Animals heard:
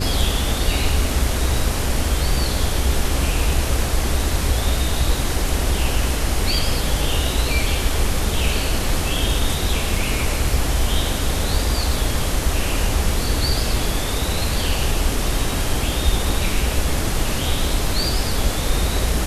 Eastern Wood-Pewee, unidentified bird